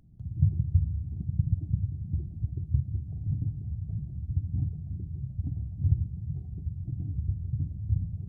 The sound of something frying, edited to make a sound of
someone travling underwater.
This sound, like everything I upload here,
underwater, submerged, deepsea, water, liquid, bubbling, free, edited, hydro, bubbles, deep, bubble